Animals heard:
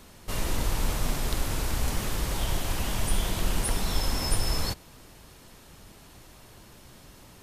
American Robin, Black-throated Green Warbler